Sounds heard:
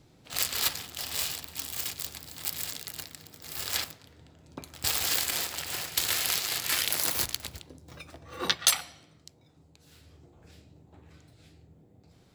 cutlery dishes